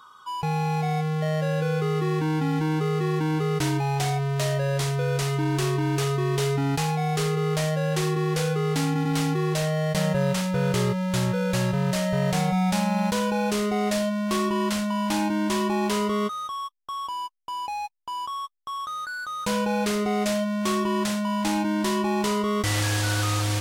Pixel Song #15
Music, Pixel, short